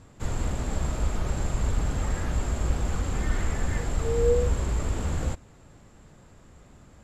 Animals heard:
White-tipped Dove